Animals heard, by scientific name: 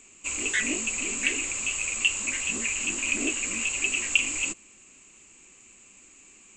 Boana bischoffi, Leptodactylus latrans, Sphaenorhynchus surdus